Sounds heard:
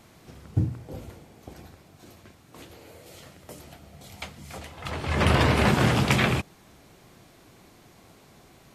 footsteps, wardrobe drawer open close